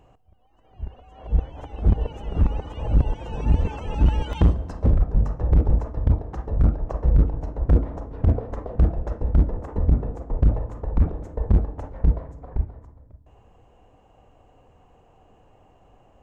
I recorded myself beat boxing and added like 90+ effects so now it sounds weird. It was also used to make "alien song" a sound from the pack.